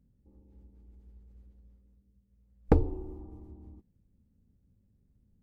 Metal Impact and Scraping Spring
Metal impact sound with a vibrating scrape that resonates for a while. Made by hitting my microphones boom and scraping it's springs with the microphone still on it.
Equipment used: Audio-Technica ATR2100-USB
Software used: Audacity 2.0.5
vibration, scraping